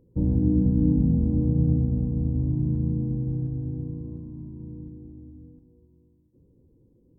A mysterious bell sound- mono 10:00sec.